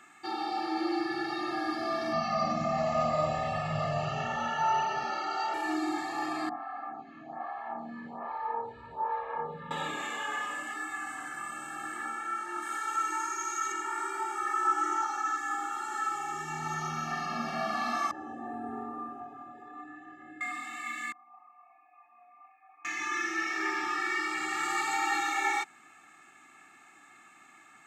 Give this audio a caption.
06 chant bunker (04+05 combo)
strange sound design, . Fifth step of processing of the bunker singing sample in Ableton. recorded simultaneously the two previous samples (for more power and variations).